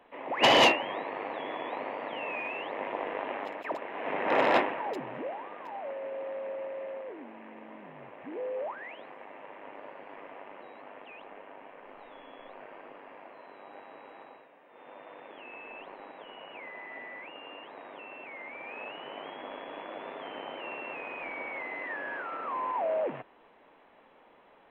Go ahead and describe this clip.
Old Radio reciever Noise Interference Knobs Pulling out Antenna
Studio. Close mic.
Manipulating with old radio reciever.
Tuning with interferences.
Noise.
Pushing the triggers.
Pulling out and on the antenna.
Old, nose, knobs, radio, reciever, antenna